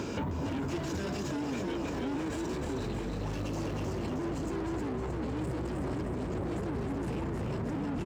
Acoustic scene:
car